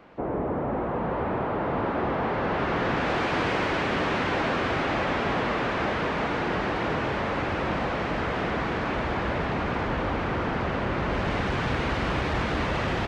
Made with modular synth
analog, experimental, modular